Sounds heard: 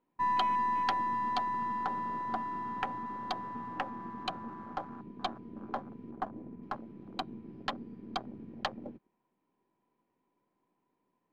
clock, mechanisms